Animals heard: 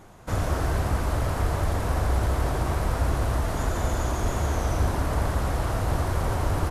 Downy Woodpecker